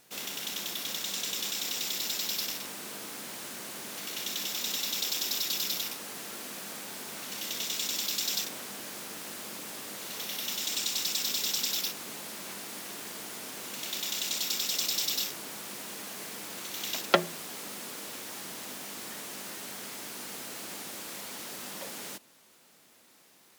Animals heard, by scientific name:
Chorthippus biguttulus